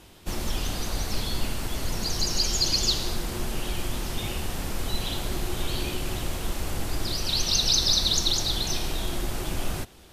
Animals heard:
Chestnut-sided Warbler, Red-eyed Vireo